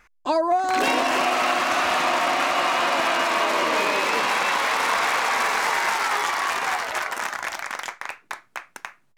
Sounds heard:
applause, crowd, cheering, human group actions